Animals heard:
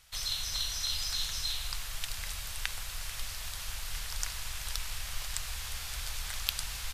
Ovenbird